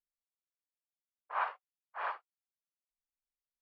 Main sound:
sniff